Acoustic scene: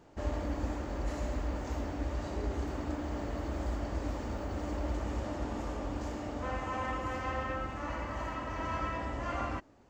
subway station